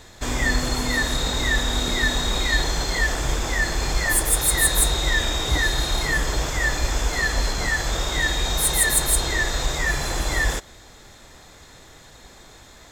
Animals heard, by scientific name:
Phyllomimus inversus